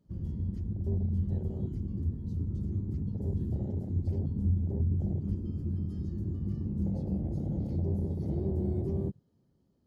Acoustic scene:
car